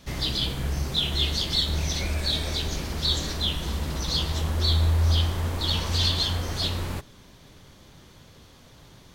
A few sparrows are having an argument on my balcony. A blackbird doesn't want to get involved. Urban noise like a car and a streetcar departing from it's staring point in the background. It's windy. Recorded with an Ediirol cs-15 mic plugged into an Edirol R09 around five in the afternoon the sixteenth of June 2007 in Amsterdam.